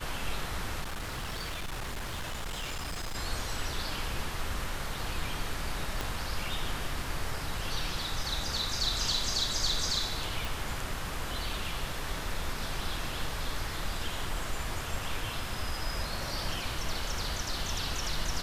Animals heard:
Black-throated Green Warbler, Blackburnian Warbler, Ovenbird, Red-eyed Vireo